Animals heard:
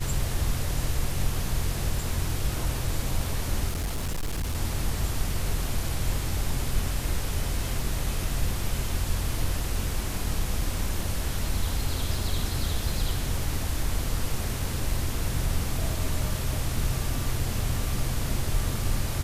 Black-capped Chickadee, Ovenbird